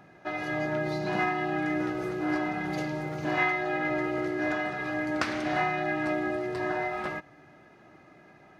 Binaural field-recording in Venice, Italy. Distant churchbells are ringing, while standing on a small bridge. People are passing by and then a church bell close by starts to ring also (too bad there's a little wind halfway during these ringing church bells).
These church bells are especially ringing for the 55th birthday of my mother (and also because it's 12:00 o'clock)! Congratulations! 03-03-2008